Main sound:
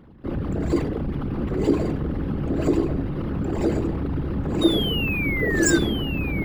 slide rail